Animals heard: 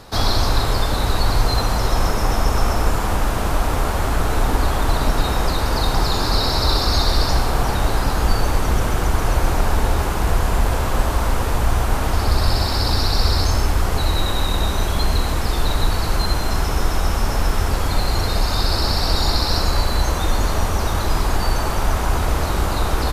Ovenbird, Pine Warbler, Winter Wren